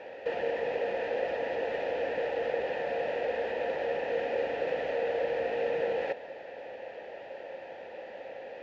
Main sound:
fan